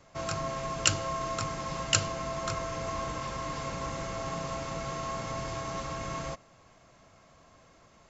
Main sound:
valve